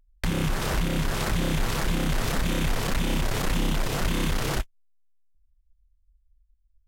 110 BPM, C Notes, Middle C, with a 1/4 wobble, half as Sine, half as Sawtooth descending, with random sounds and filters. Compressed a bit to give ti the full sound. Useful for games or music.
1-shot, bass, digital, dubstep, electronic, Industrial, LFO, notes, porn-core, processed, synth, synthesizer, synthetic, techno, wah, wobble